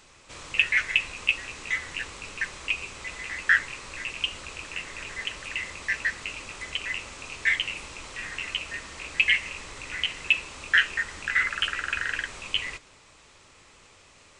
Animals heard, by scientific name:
Boana bischoffi, Sphaenorhynchus surdus